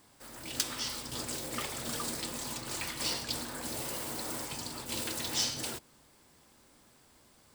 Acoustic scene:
kitchen